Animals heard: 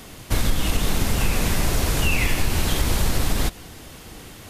Veery